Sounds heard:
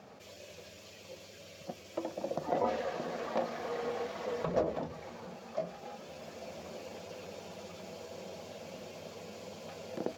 door open close, running water, toilet flushing